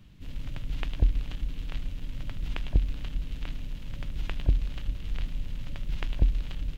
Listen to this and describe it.
these are endgrooves from vinyl lp's, suitable for processing as rhythm loops. this one is mono, 16 bit pcm